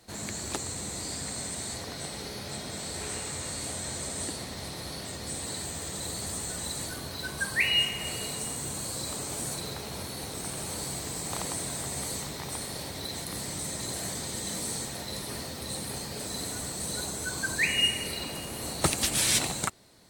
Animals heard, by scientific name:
Haemopsalta rubea